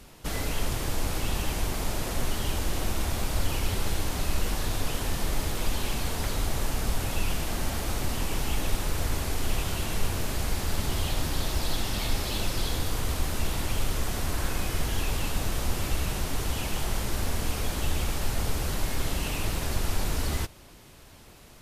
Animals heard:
Ovenbird, Red-eyed Vireo